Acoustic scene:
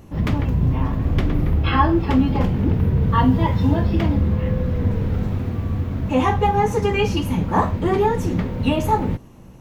bus